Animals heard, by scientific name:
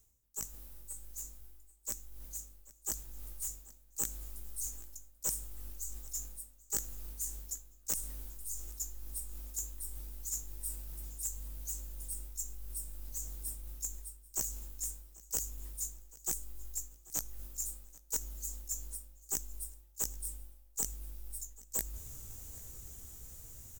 Eupholidoptera garganica